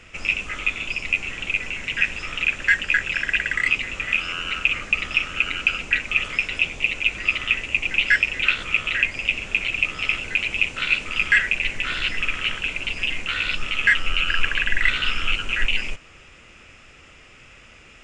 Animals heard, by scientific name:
Boana bischoffi, Boana leptolineata, Dendropsophus nahdereri, Scinax perereca, Sphaenorhynchus surdus